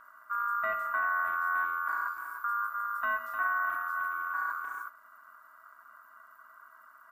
a sequenced loop of a Korg Poly800 recorded to reel-to-reel tape and then sampled and looped with a k2000